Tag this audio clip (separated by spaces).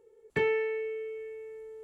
A La Piano